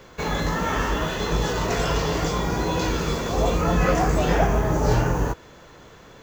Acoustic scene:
residential area